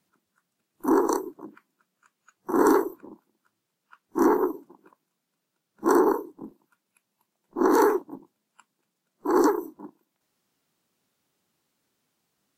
Loud bunny rabbit snoring
Courtesy of my little boy bunny, Phoenix! (He's currently fighting a sinus infection; normally you can't hear bunnies snore like this. In fact, if you DO hear your rabbit making sounds like this, you should take them to a vet ASAP.)
Recorded for the visual novelette, Francy Droo 2.
breathing, bunny, loud, rabbit, respiratory, rest, resting, sinus-infection, sleep, sleeping, snore, snoring